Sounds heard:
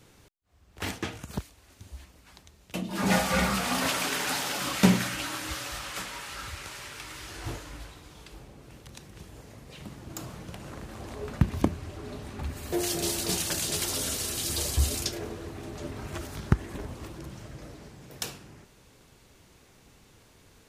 light switch, running water, toilet flushing